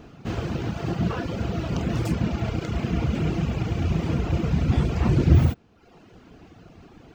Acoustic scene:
subway